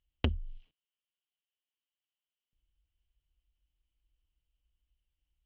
SemiQ kicks 4.
A small mini pack of kicks drum kick kit
beat, drum, drums, hit, kick, kit, percussion